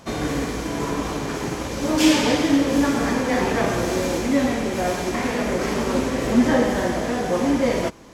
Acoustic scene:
subway station